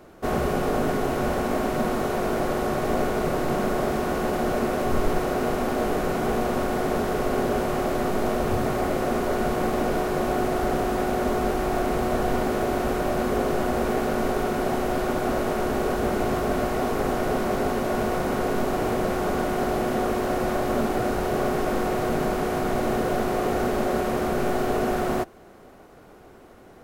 computer fan
Sound of working desktop computer.
dr-100, tascam, indoor, computer, background-sound, fan